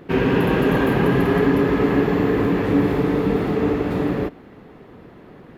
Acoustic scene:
subway station